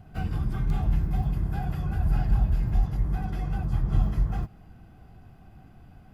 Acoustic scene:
car